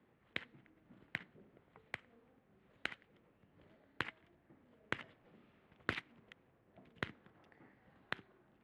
mySound MES Moha
Barcelona, Mediterrania, mySound